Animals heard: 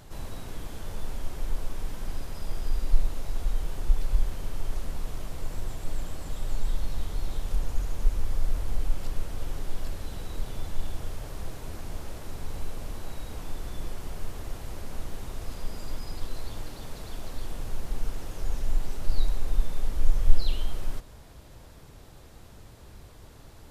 American Redstart, Black-and-white Warbler, Black-capped Chickadee, Black-throated Green Warbler, Blue-headed Vireo, Ovenbird